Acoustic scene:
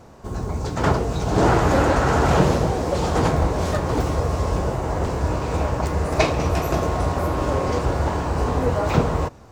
subway